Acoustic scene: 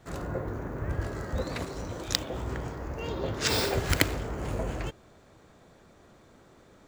park